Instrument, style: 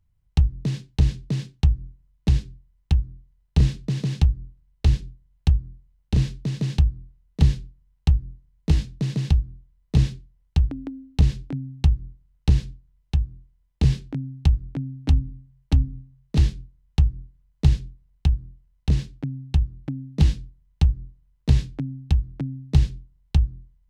drum kit, rock